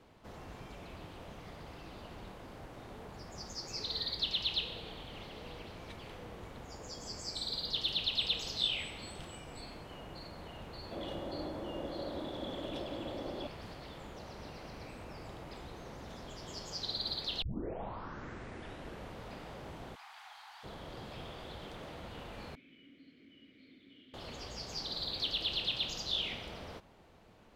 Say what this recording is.
Spring time birdsong in polish forest.
birds, birdsong, field-recording, forest, Poland, spring